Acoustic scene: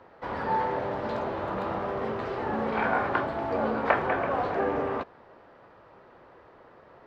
crowded indoor